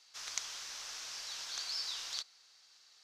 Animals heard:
Common Yellowthroat